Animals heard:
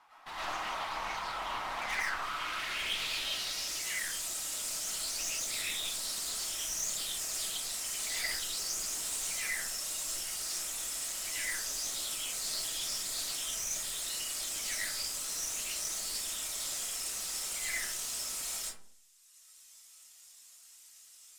African Black-headed Oriole, Common Bulbul